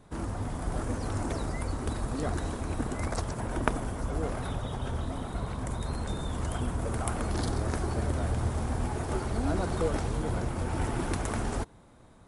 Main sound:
siren